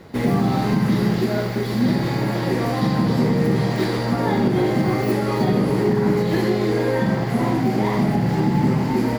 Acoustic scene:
cafe